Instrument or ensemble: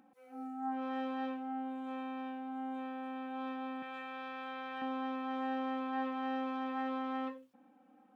baroque tenor recorder